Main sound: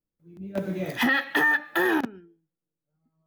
throat clearing